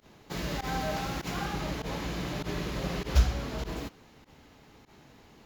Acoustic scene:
cafe